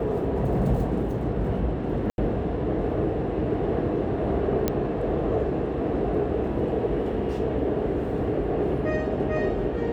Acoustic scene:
subway